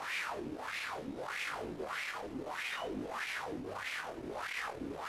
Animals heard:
Hawaii Amakihi